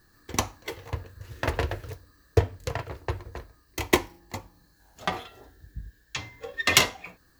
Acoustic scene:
kitchen